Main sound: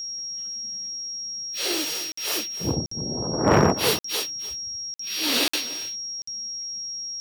sniff